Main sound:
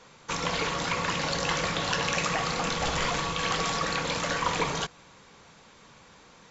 pump